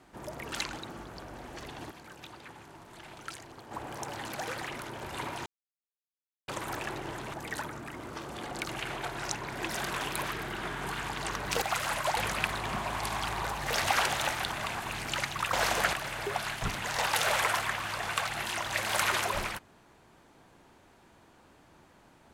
soft waves, traffic noise in background. Shure WL183 into Fel preamp, Olympus LS10 recorder. Bomarsund, Aland Island